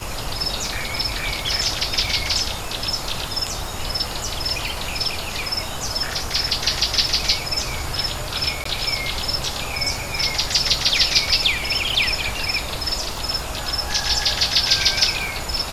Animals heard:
Gray-backed Camaroptera